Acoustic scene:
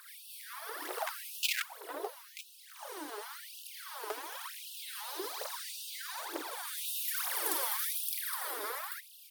residential area